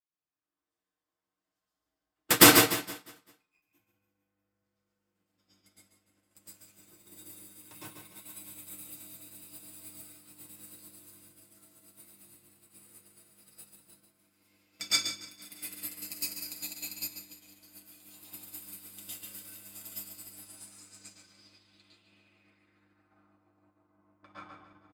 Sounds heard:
cutlery dishes, microwave